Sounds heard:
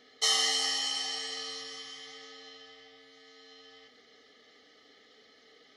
hi-hat, cymbal, percussion, musical instrument, music